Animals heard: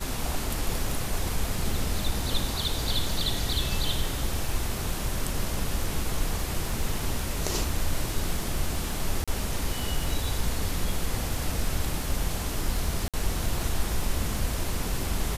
Hermit Thrush, Ovenbird